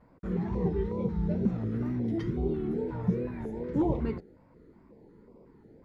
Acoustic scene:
crowded indoor